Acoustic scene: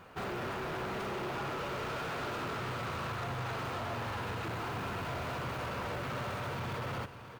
residential area